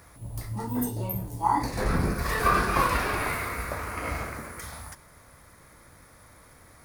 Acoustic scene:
elevator